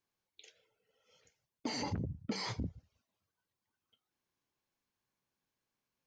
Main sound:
cough